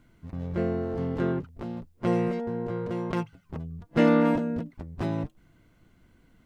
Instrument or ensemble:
acoustic guitar